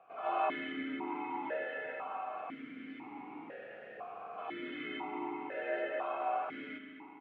Seville's cathedral bells fading out. The sound was recorded one km away from source as reflected by a high wall, changes in volume are caused by changes in wind direction.